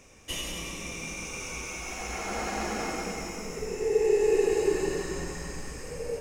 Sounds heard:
human voice